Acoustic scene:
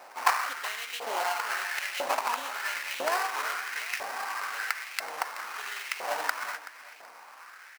cafe